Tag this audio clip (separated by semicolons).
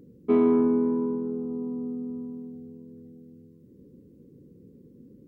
guitar; open-chords; chords; 7th; clean; nylon-guitar; acoustic